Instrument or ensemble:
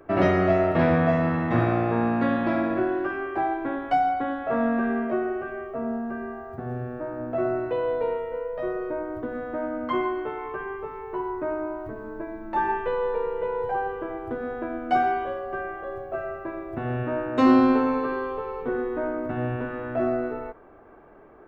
solo piano